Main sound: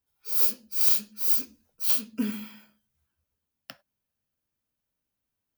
sniff